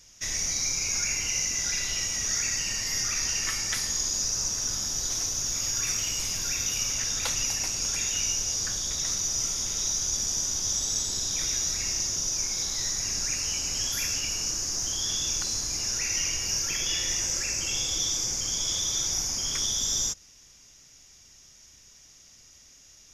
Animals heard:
Buff-breasted Wren, Hauxwell's Thrush, Rufous-fronted Antthrush, Thrush-like Wren